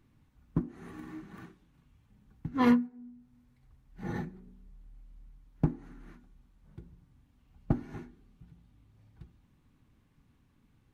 The sound of table when pushed or moved from its place.